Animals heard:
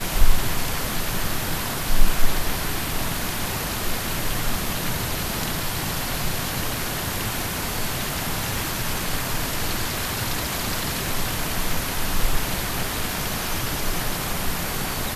White-crowned Sparrow, unidentified bird